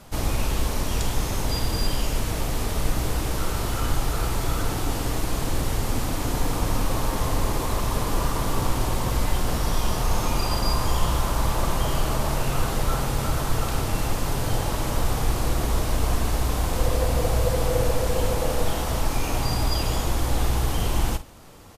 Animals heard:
American Crow, Black-throated Green Warbler, Scarlet Tanager